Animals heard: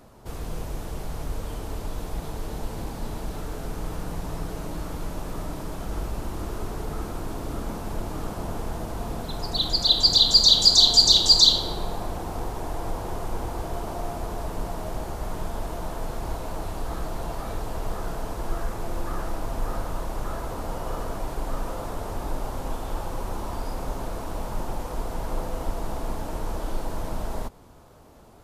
American Crow, Ovenbird